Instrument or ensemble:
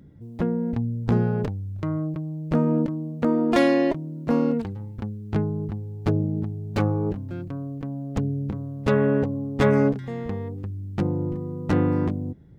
acoustic guitar